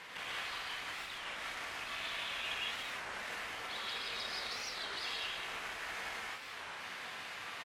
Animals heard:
Ovenbird, Red-eyed Vireo